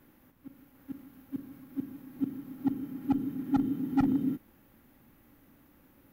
Static Build and Scream Intense 2
Weird static build I made on Korg EMX, noise reduced on Audacity